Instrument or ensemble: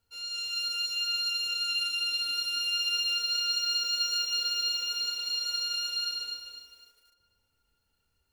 violin